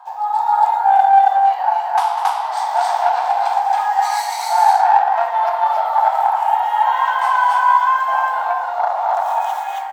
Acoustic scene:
crowded indoor